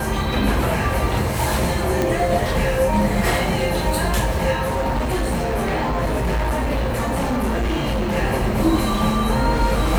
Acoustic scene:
cafe